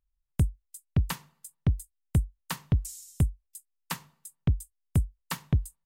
Hip-Hop Drum Loop - 171bpm
Hip-hop drum loop at 171bpm